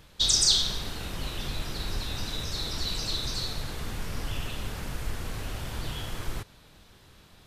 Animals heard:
Ovenbird, Red-eyed Vireo